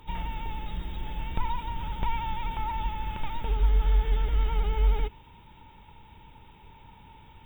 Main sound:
mosquito